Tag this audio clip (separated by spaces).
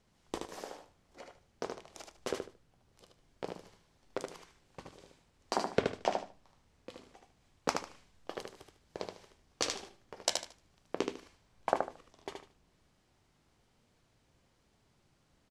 footstep step steps walk walking